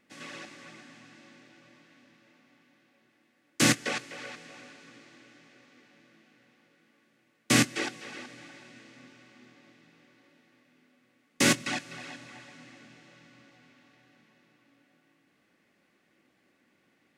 An energetic chord sequence repeated several times. Sounds like throwing some sonic fluid in space.
Both synthetic and organic.
Would fit for house or trance or any kind of music as long as you like synthesizers.
123bpm
Burst, Wide, 123bpm, Tape, Saturation, Trance, Energy, Sequence, Pad, Punch, Chords, Character, Power, House, Loud, Deep, Crunch, Synth